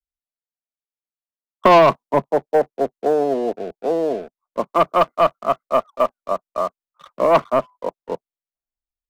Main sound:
laughter